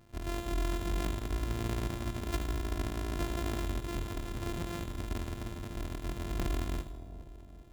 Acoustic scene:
car